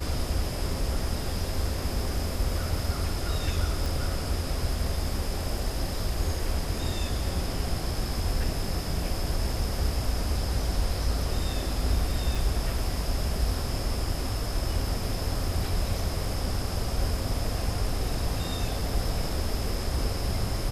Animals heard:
American Crow, Blue Jay